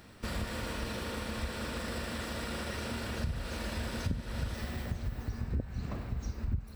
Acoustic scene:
residential area